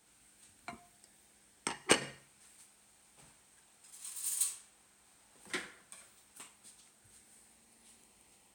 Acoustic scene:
kitchen